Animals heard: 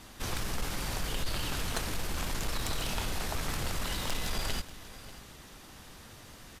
Black-throated Green Warbler, Hermit Thrush, Red-eyed Vireo